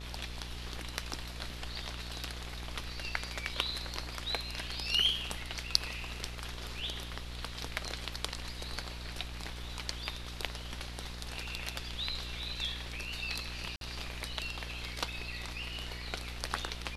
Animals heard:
Apapane, Iiwi, Red-billed Leiothrix